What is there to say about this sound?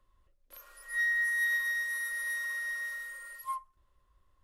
overall quality of single note - flute - A#6
Part of the Good-sounds dataset of monophonic instrumental sounds.
instrument::flute
note::Asharp
octave::5
midi note::70
good-sounds-id::150
dynamic_level::p
Asharp5, flute, single-note, neumann-U87, multisample, good-sounds